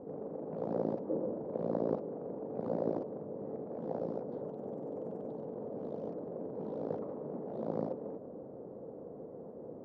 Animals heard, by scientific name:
Chorthippus albomarginatus